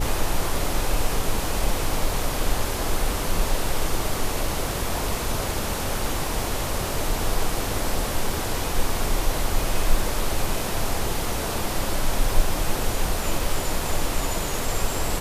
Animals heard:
Golden-crowned Kinglet, Red-breasted Nuthatch